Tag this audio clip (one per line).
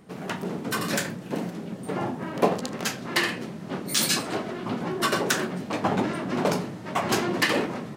grating
windmill
works
squeaking
industry
chains
crunchy
spinning
crunching
rattling
factory
creak
iron
industrial
creaky
crunch
metal
machine
machinery
creaking
manufacturing
squeak
rattle
wood
crush
squeaky
mill